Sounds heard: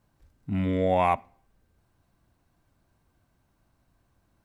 male speech and man speaking, speech, human voice